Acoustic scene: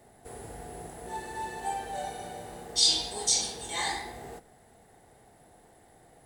elevator